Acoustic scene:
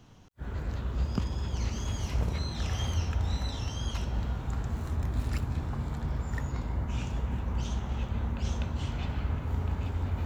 park